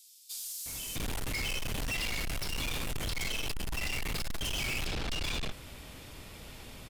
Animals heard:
American Robin, Red-eyed Vireo